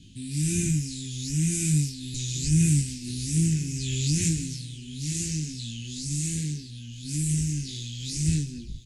una plaga de mosquitos